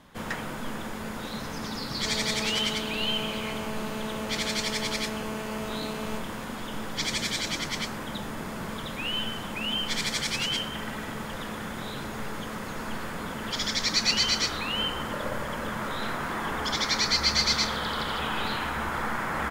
Recorded with Zoom H2 at 7:30 am. Near street-noice with several birds